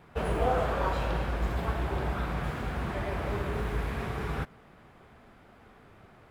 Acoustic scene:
subway station